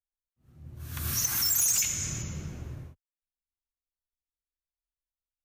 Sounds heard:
squeak